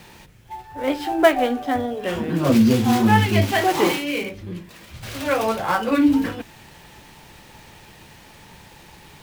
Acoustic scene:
elevator